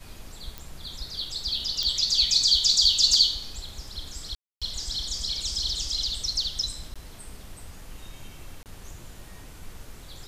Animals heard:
Ovenbird, Scarlet Tanager, Tufted Titmouse, Unknown Mammal, Wood Thrush